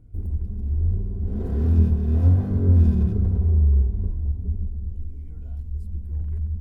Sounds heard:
engine, car, motor vehicle (road), vehicle